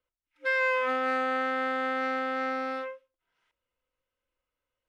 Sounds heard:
wind instrument and woodwind instrument, musical instrument, music